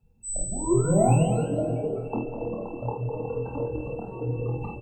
ninebot z10 electric wheel startup JRF contact RXed
Ninebot Z10 electric wheel recorded with Jezz Ryley French stereo contact mics + art audio dual active dbox + sound devices mixpre6
wheel, drive, spinning, EUC, electric, motor, science, future, contact-microphone